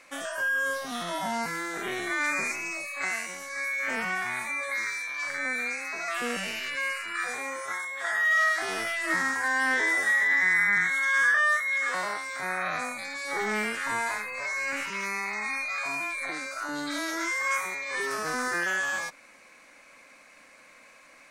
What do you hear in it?
Singing alien
An awful song by an alien who would never make it to Alien’s Got Talent! Sample generated via computer synthesis.